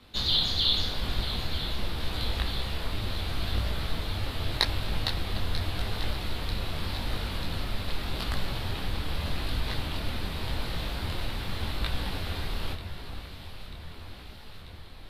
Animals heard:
Black-throated Blue Warbler, Ovenbird